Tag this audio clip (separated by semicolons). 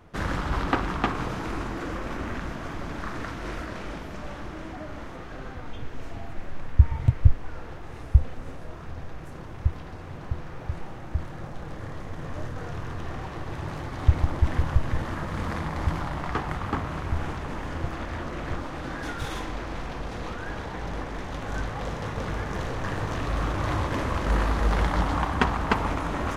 cobblestone; Cusco; People; Peru; Traffic